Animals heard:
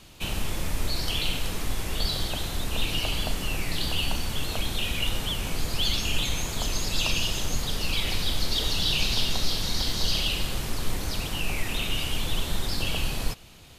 Black-and-white Warbler, Black-throated Blue Warbler, Ovenbird, Red-eyed Vireo, Scarlet Tanager, Veery, Yellow-bellied Sapsucker